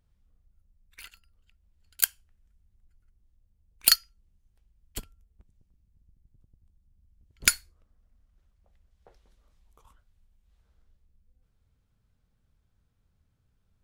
Opening, lighting and closing a Zippo
light, metallic, fire, smoker, open, metal, close